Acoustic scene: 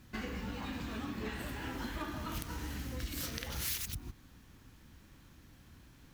crowded indoor